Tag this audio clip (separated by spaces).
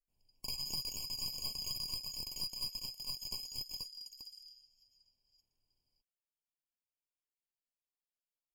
bb bell glass jingle